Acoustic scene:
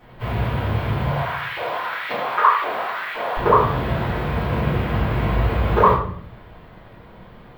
residential area